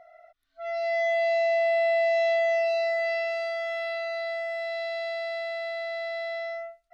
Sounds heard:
wind instrument and woodwind instrument, musical instrument, music